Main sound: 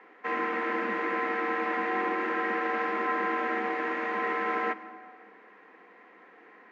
fan